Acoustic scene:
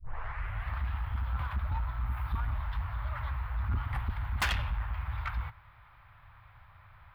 park